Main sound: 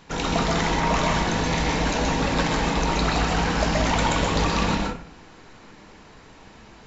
pump